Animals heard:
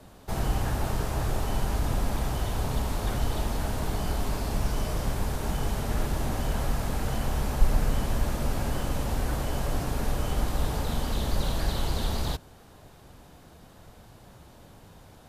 Northern Parula, Ovenbird, Red-winged Blackbird, Unknown